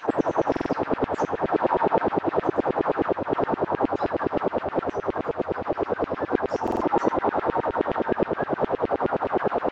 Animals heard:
Rufous-capped Warbler